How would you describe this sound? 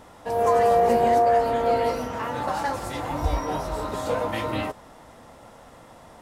Street Ambience muezzin 3
Recorded in Agadir (Marocco) with a Zoom H1.
street, talk